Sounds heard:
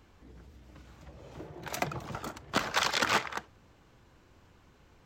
cutlery dishes, wardrobe drawer open close